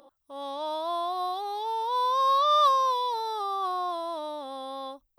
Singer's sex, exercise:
female, scales